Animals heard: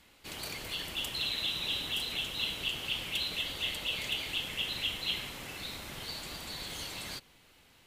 Gray Apalis